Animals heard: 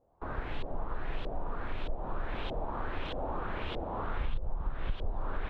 Hawaii Amakihi